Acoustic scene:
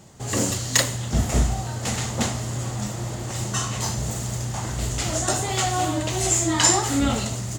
restaurant